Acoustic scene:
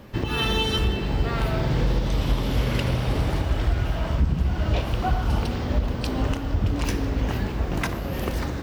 residential area